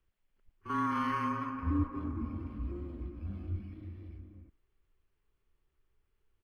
Dark Voice
Made with a recording of my cousian singing "We will, We will rock you!" Into the mic and edited with Audacity.
Horror, Unsettling, Spooky, Dark, Monster, Eerie, Scary, Jumpscare